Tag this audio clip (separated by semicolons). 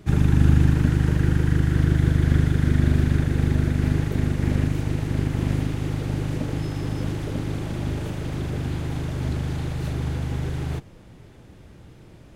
ambient-sound; road-work; truck-passing